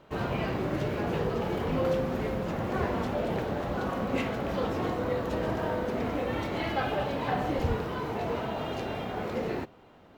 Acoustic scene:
crowded indoor